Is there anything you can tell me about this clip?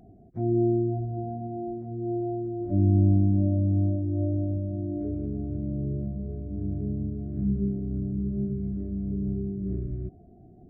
I made a creepy sound